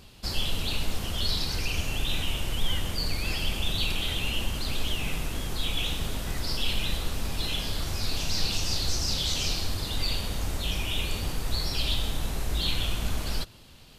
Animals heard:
Black-throated Blue Warbler, Ovenbird, Red-breasted Nuthatch, Red-eyed Vireo, Rose-breasted Grosbeak